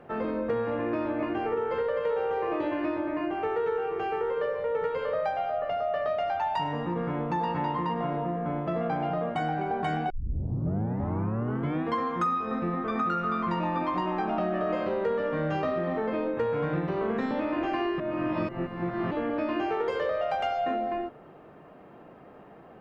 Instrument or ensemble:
solo piano